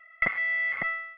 PPG 021 Fretless LeadSynth E5
The sample is a part of the "PPG MULTISAMPLE 021 Fretless LeadSynth"
sample pack. It is a sound similar to a guitar sound, with some
simulated fretnoise at the start. Usable as bass of lead sound. In the
sample pack there are 16 samples evenly spread across 5 octaves (C1
till C6). The note in the sample name (C, E or G#) does indicate the
pitch of the sound but the key on my keyboard. The sound was created on
the Waldorf PPG VSTi. After that normalising and fades where applied within Cubase SX & Wavelab.
ppg, bass, multisample, lead